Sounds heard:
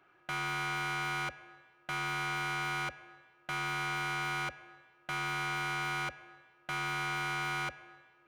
siren, alarm